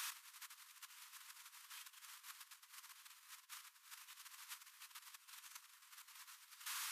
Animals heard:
Red-eyed Vireo